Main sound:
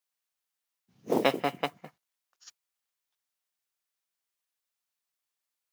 laughter